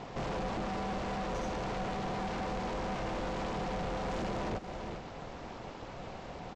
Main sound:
fan